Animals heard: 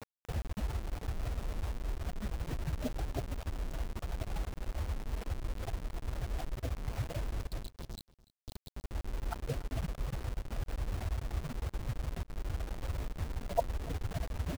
Black-throated Blue Warbler, Blue Jay, Golden-crowned Kinglet, Magnolia Warbler, Red Crossbill, Red-breasted Nuthatch, Winter Wren, Yellow-rumped Warbler